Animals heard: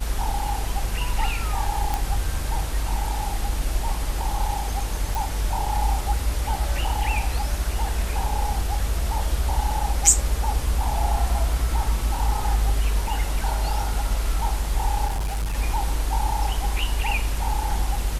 Common Bulbul, Ring-necked Dove